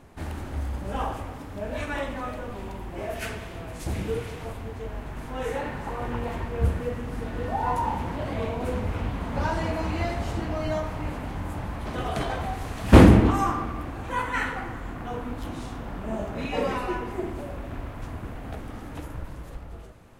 scrap metal collectors 170411
17.04.2011: about 22.30. Saint Jerzy street in Wilda district in Poznan. scrap metal collectors gathering metal and wooden things inside the tenement corridor.
voices, cellphone, poznan, hit, recording, street, noise, tenement, field, strike